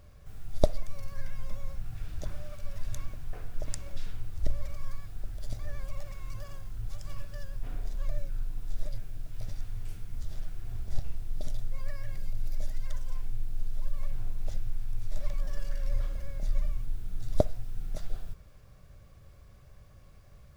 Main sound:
mosquito